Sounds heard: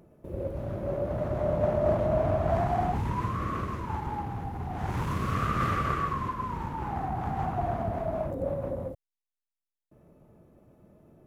wind